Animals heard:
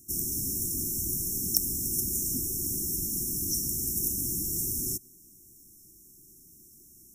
Northern Crombec